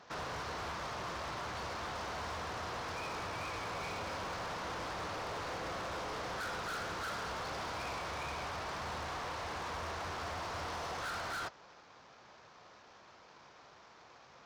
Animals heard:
American Crow, Tufted Titmouse